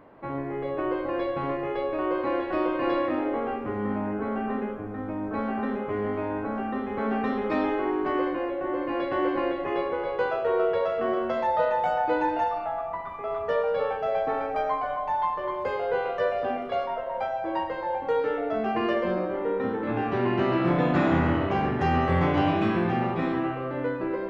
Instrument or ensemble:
solo piano